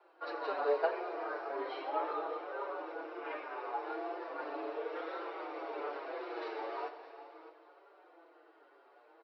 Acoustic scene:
subway station